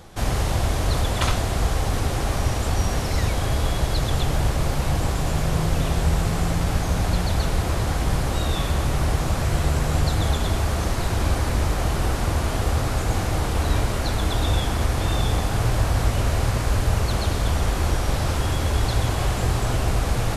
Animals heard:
American Goldfinch, Blue Jay, Song Sparrow